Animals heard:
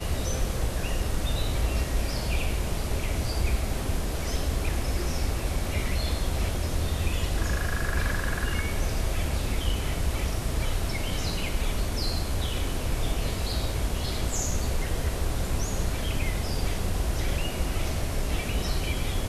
Gray Catbird, unidentified bird